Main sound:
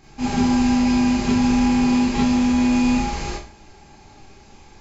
slide rail